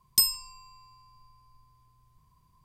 Multisample hits from a toy xylophone recorded with an overhead B1 microphone and cleaned up in Wavosaur.